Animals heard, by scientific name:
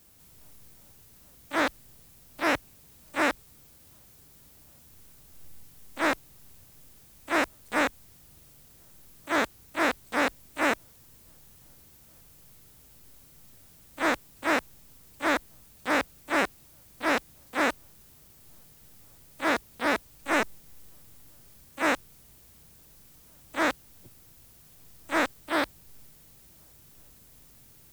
Poecilimon luschani